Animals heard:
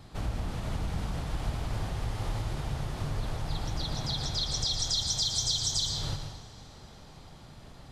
Ovenbird